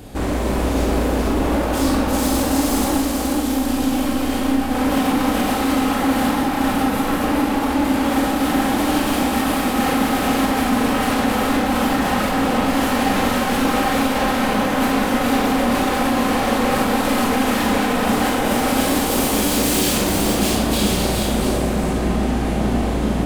Japan Tokyo Hamamatsuchou Train Trip 1
One of the many field-recordings I made in train stations, on the platforms, and in moving trains, around Tokyo and Chiba prefectures.
October 2016. Most were made during evening or night time. Please browse this pack to listen to more recordings.
announcement, announcements, arrival, beeps, depart, departing, departure, field-recording, footsteps, Japan, metro, platform, public-transport, rail, railway, railway-station, station, subway, Tokyo, train, train-ride, train-station, train-tracks, tram, transport, tube, underground